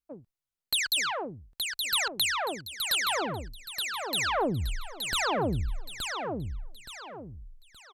Laser shots
Created using a Korg Monotribe.
Edited using and transcoded using ocenaudio.
Look here for more similar sounds:
arcade, beam, blast, blaster, burst, cannon, fire, firing, gun, phaser, phasers, retro, robot, sci-fi, shooting, shot, space, weapon